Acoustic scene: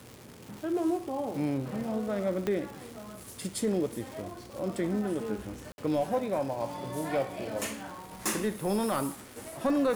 crowded indoor